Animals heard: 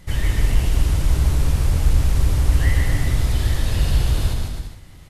Veery